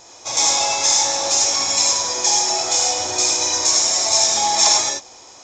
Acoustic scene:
car